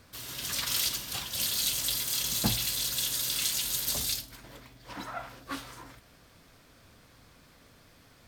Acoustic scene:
kitchen